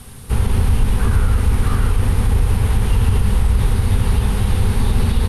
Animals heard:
American Crow, Hermit Thrush, Ovenbird, Red-eyed Vireo